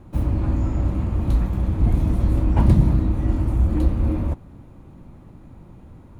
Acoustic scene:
bus